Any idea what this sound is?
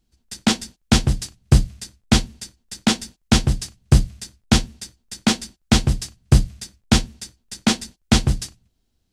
all purpose groove 100bpm
A four bar drum loop with a funky swing. Created in Reason 1 (!) using the abstract kit.
drums, funk, loop, natural, reverb